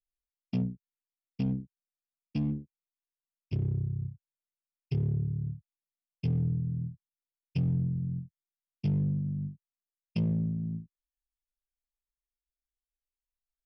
Bass Notes(Raspier) 003
This sample was made in Ableton 7, using Raspier V1.0 a bassguitar VST plugin, further processed through a bassguitar amp simulator (from the Revalver MkIII VST plugin).Raspier is a free VST plugin. I tried it out but could never get a convincing acoustic or electric guitar sound out of it. SO I lost interest and there it lingered for many months on my VST directory.More recently I found it again on the internet, but on reading the text on the webpage, it was described as a bassguitar. I remembered I accidentally had got some nice bass sounds out of it when I first tried it so I gave it another go.The results are in this sample pack, and I think they are quite good.For best results you want to put it through a Bassguitar Amp + cabinet simulator.
electric, dry, bass, bassguitar